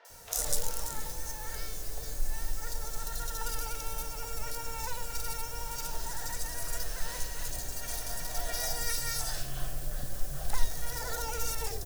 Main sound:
mosquito